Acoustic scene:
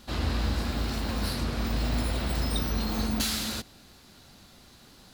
street